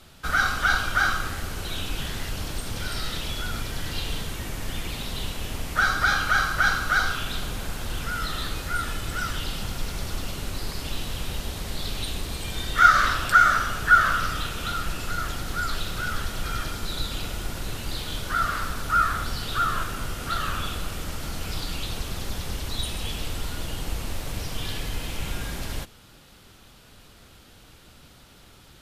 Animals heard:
American Crow, Black-capped Chickadee, Chipping Sparrow, Red-eyed Vireo, Wood Thrush